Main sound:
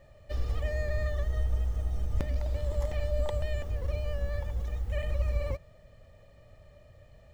mosquito